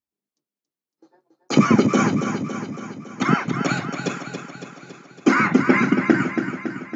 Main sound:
cough